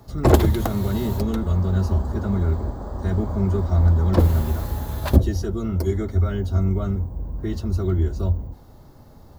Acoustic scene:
car